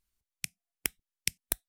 A few clips compiled into one of snapping small wire clippers.
binaural, click, clip, snap